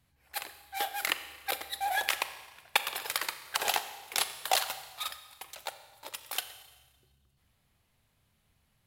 Sound taken during the international youth project "Let's go urban". All the sounds were recorded using a Zoom Q3 in the abandoned hangars U.S. base army in Hanh, Germany.
ambient, dark, deep, drone, effect, experimental, fx, germany, hangar, pad, recording, reverb, sampled, sound-design, soundscape, zoomq3